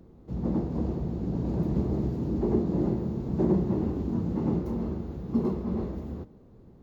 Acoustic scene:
subway